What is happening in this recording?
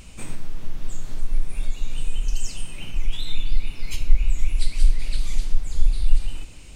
Field recording taken a little after dawn in Costa Rica. Within the first 30 minutes the jungle sounds go from cacophonous to general life sounds; this is from the latter time.